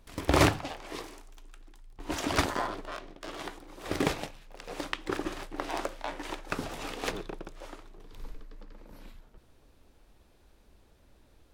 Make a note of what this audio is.
Card box step on CsG
paper, rustle, crumple